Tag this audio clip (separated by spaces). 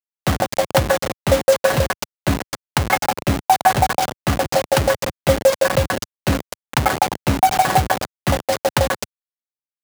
120bpm beat conga congas crazy-percussion flanger loop original percussion rhythm rhythmic